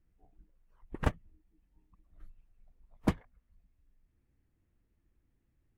Store Tossing Down Small Box2
produce, clunk, ambience, food, crinkle, can, store, checkout, clink, cooling